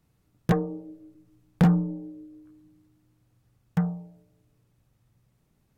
Hand Drum
a simple wooden handdrum.
recorded with an AKG Perception 220.
percussion, drum-sample, handdrum